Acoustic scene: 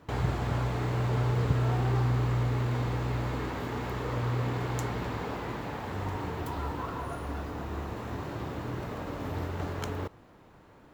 residential area